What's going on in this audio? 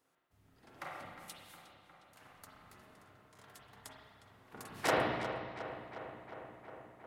opening and closing car door